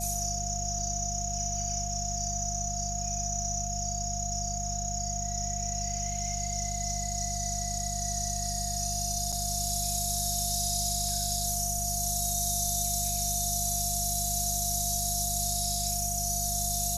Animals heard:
Black-faced Antthrush, Buff-breasted Wren, Buff-throated Woodcreeper, Gray-fronted Dove, Striped Woodcreeper, unidentified bird